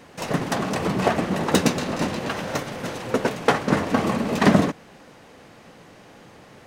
This is a montage of three layers of monaural shotgun recordings made with a Sanken CS3e on a Roland R-26. The recordings were made in a distribution center of Honda parts in Ghent harbour on 15th of january 2015. The montage was done in Reaper.